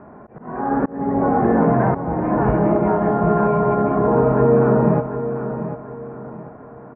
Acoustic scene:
cafe